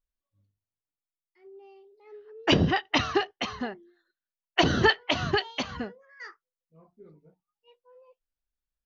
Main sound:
cough